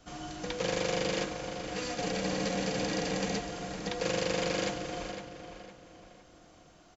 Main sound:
slide rail